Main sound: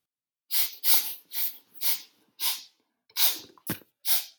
sniff